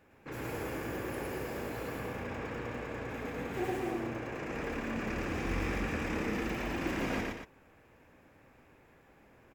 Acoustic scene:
street